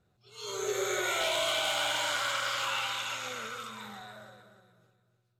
A dragon roaring. I created this effect for a production of Shrek. I recorded several takes of an actress roaring, and mixed some of them together, adding EQ, distortion, and reverb to create the resulting effect.
Recorded with an SM-57.
Actress: Nicole Lewis